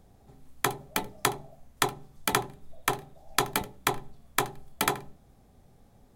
Drops on a drain pipe
This is a recording taken of a distinct almost rythmic drip on to a long resonate drain pipe. Sounded nice so I had to get it.
drainpipe, water, random